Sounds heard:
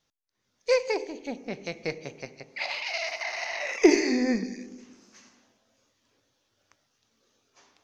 laughter, human voice